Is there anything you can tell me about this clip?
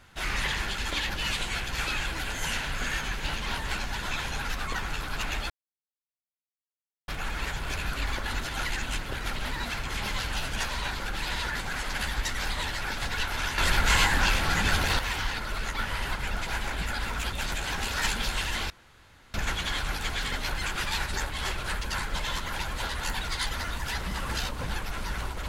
This was recorded near the famous foot-bridge in Luzern in December 2008. The seagulls were being fed and were quite aggressive! I used the M-Audio Mk-II microphone
car-motor, church-bells, city-collage, seagulls, swiss-speaking